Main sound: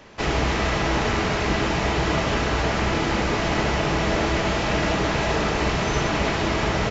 fan